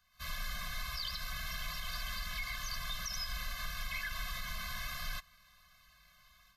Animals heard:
Eurasian Skylark, Hawaii Amakihi, House Finch, Yellow-fronted Canary